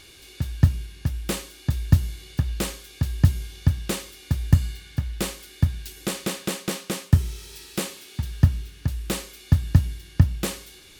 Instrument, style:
drum kit, rock